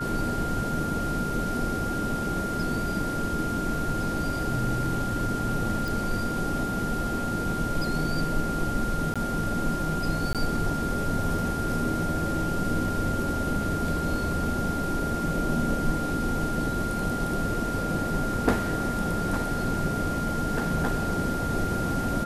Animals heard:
Killdeer